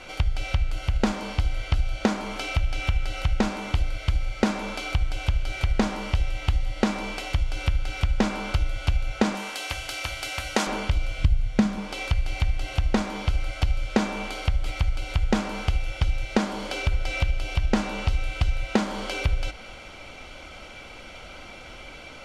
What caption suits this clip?
Rock - Funk drum loops @ 88 bpm
Drum loop in funk-rock style, 4/4 signature with a cicle of 7 on 8
drum, funk, loop